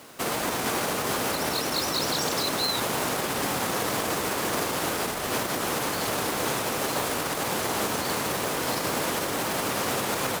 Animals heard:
MacGillivray's Warbler